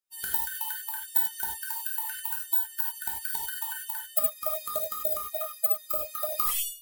Highpassed saw wave with blips. Made on an Alesis Micron.
alesis, blips, micron, synthesizer